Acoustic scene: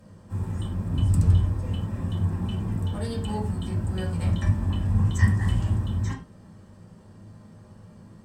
car